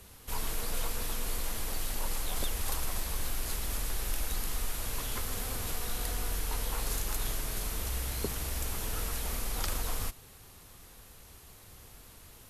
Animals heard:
Eurasian Skylark